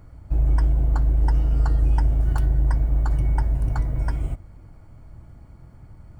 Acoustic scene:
car